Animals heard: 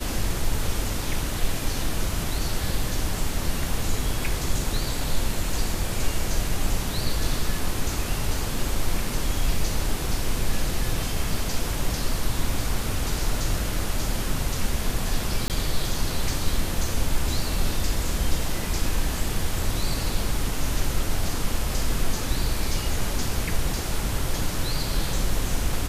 Eastern Phoebe, Ovenbird, Wood Thrush